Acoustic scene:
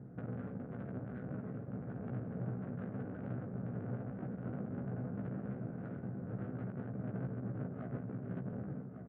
bus